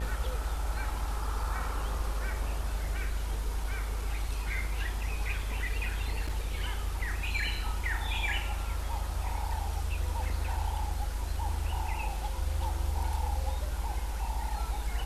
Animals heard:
Common Bulbul, White-browed Robin-Chat